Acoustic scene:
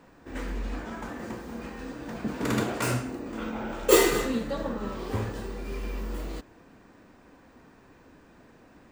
cafe